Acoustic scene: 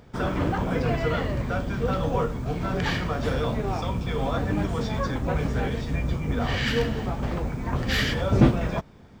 crowded indoor